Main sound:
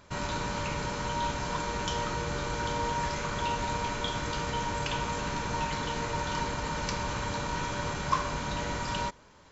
pump